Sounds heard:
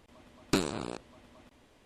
fart